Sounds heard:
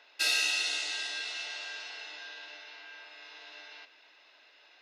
crash cymbal, cymbal, percussion, musical instrument, music